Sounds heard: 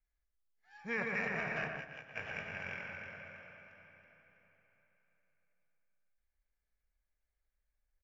laughter, human voice